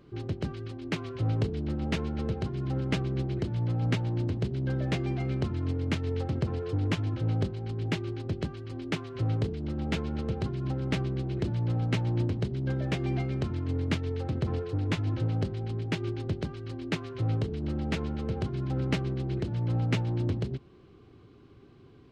Tape No. R-S 5 (Lo-fi loop)
A looping lo-fi excerpt of Felineterror's song 'R-S 5'
There is alot going on under the hood here, everything from an analog bass exciter, feeding into a audio rectifier, creating that unique bass tone. A highpass filter, feeding into a delay. And then a tape emulator, featuring frequency loss, tape degradation and Wow'n'Flutter.
Other versions of this remix:
• No Tape Effect (Clean)
• ->With Tape Effect<-
• Since my ears can't hear any frequencies above 14kHz (Please remember to wear ear defenders around loud machinery! Thank you. <3), I can't hear tape hiss very clearly, and are afraid I might overdo the volume.
120 BPM | Original by Felineterror
Have fun, see you on the other side!
My favorite number is 581829 and ¾.
bass, remix, rhodes